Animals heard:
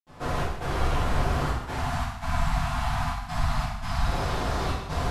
Northern Cardinal